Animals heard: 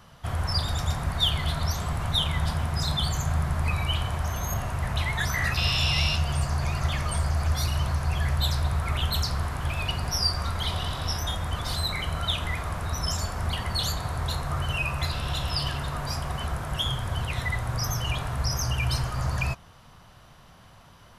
Gray Catbird, Red-winged Blackbird, Swamp Sparrow